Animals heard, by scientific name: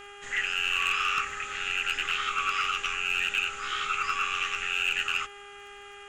Dendropsophus nahdereri, Leptodactylus latrans, Scinax perereca